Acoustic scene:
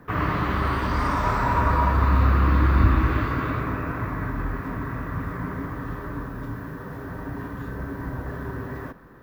street